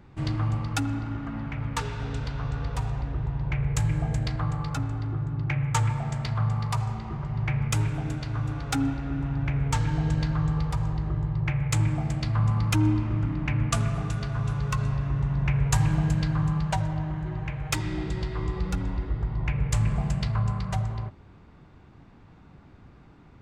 Fish - Cinematic soundtrack background music
atmosphere, background, beat, cinematic, drama, dramatic, electric, electro, film, Hollywood, movie, music, phantom, repetition, soundtrack, suspense, thrill